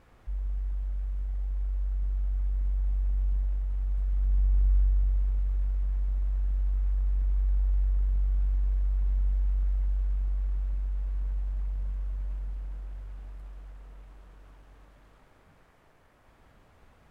Fan Buzz Very Close 1
edited, foley, free, frequency, h5, high, high-quality, Oscillation, pattern, Pulsating, Repeating, sample, sound, stereo, zoom